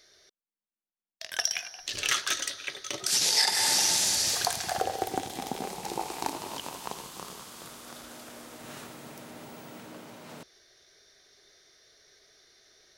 hielos gas servir cocacola - serve cocacola soft drink fizz ice
hielos gas servir cocacola